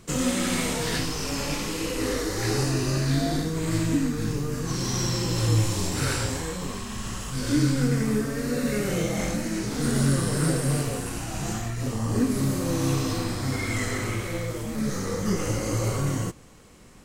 zombie ambient (fallen valkiria)
An ambient of a city filled with zombies. Created for my short film Fallen Valkiria.
Ambient, creepy, Halloween, hell, Horror, living-dead, Monsters, nightmare, scary, spooky, terrifying, Terror, thrill, Zombies